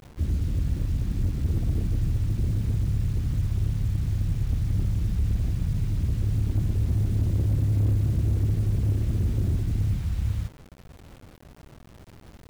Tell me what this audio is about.
recorded with the RODE VIDEOMIC in the front ofa fan.
bass, claustrophobia, pressure